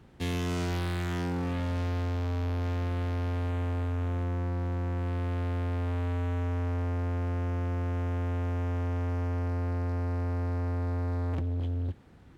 A random sound from the guitar.